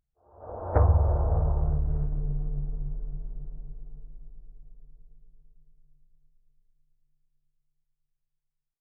Gritty lo-fi explosion
Explosion sounding pretty lo-fi after being pitched down.
bass, boom, explosion, gritty, noise, processed, rumble, sound-fx